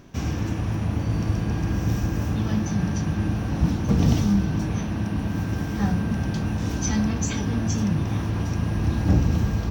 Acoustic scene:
bus